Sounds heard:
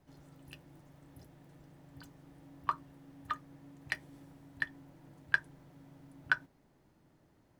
drip, sink (filling or washing), liquid, domestic sounds and home sounds